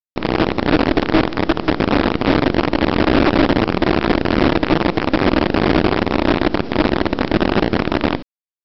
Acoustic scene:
subway